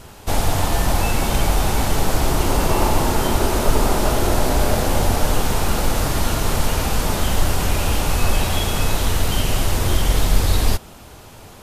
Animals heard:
Hermit Thrush, Ovenbird, Scarlet Tanager